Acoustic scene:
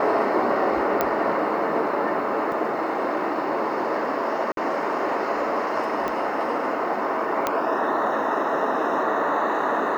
street